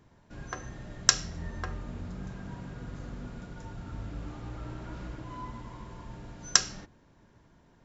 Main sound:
valve